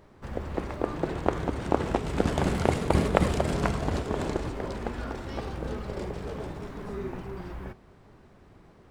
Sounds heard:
livestock and farm animals and working animals, animal